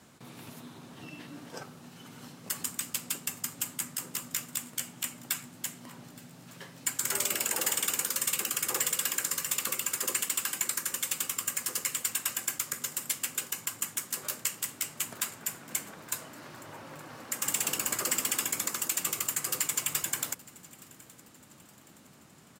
roda bike, bicicleta